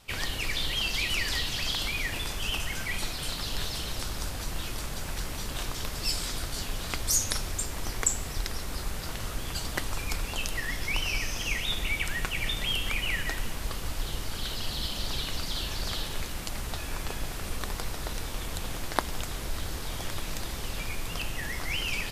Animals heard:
Black-throated Blue Warbler, Blue Jay, Chestnut-sided Warbler, Mourning Warbler, Ovenbird, Rose-breasted Grosbeak, Unknown Mammal